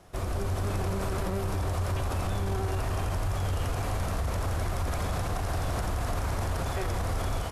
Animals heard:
Red-winged Blackbird